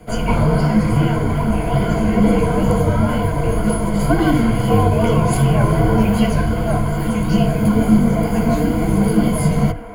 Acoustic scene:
subway station